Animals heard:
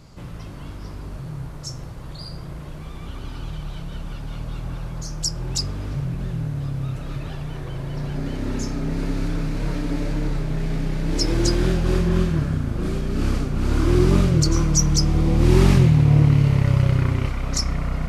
Rufous-capped Warbler, Tropical Kingbird